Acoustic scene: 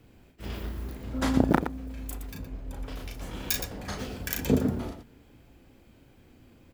restaurant